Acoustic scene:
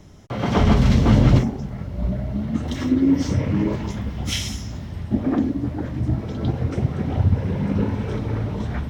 bus